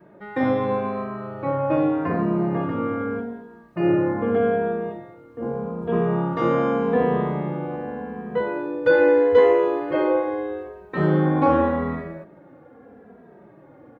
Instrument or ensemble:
solo piano